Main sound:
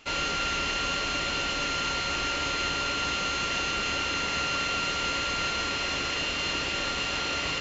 pump